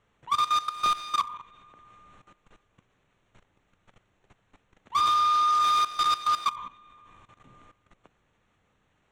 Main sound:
bell